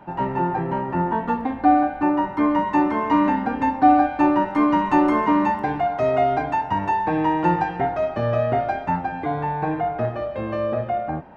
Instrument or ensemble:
solo piano